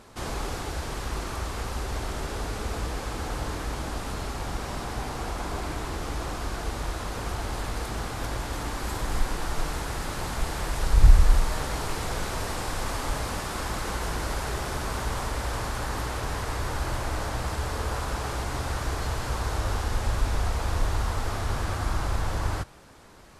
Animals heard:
unidentified bird